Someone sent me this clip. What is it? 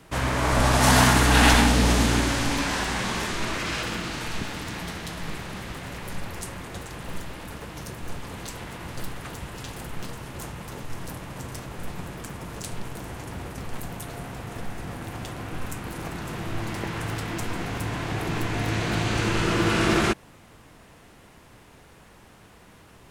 Nature - Rain storm roadside ambience
Roadside ambience in a light rain storm with vehicles occasionally passing by.
ambience, rain, storm, traffic